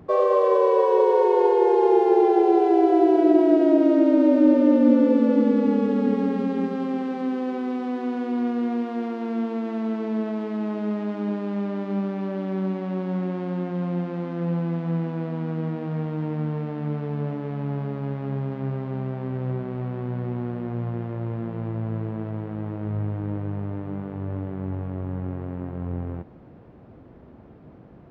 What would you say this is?
This is a really fast Synth of a Sentry Defender and a Thunderbolt 1000T both in 30 second alert. This is my first try at a Sentry Defender so please dont post negative comments. Soon there will be an outburst of Synths as i haven't filled requests in a while.
-Siren Boy
-MSS & More Team